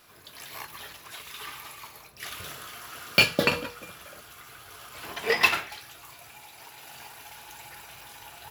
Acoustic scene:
kitchen